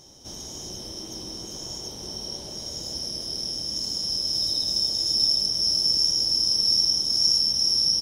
Recorded early September 2016, midnight, Kashiwa, Japan. Equipment: Zoom H2N on MS stereo mode.
ambience, ambient, bugs, cicadas, crickets, field-recording, japan, late-summer, nature, night, quiet, town, traffic, village, walk